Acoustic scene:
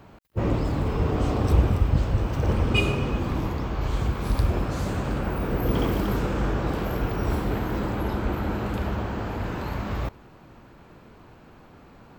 street